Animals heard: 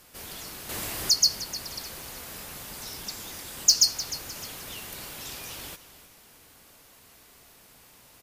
Mariqua Sunbird